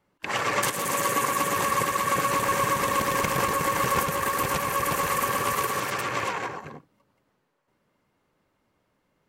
New pencil inserted, electric pencil sharpener sharpens for five seconds, pencil removed, motor dies.
sharpener, pencil